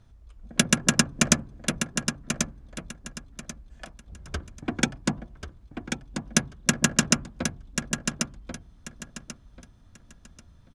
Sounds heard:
motor vehicle (road), vehicle